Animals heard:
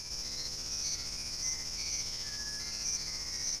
Dusky-capped Greenlet, Hauxwell's Thrush, Purple-throated Fruitcrow, White-throated Toucan